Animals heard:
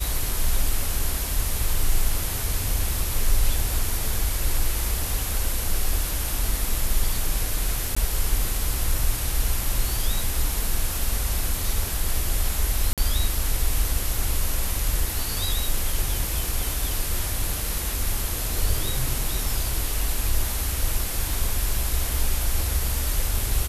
Hawaii Amakihi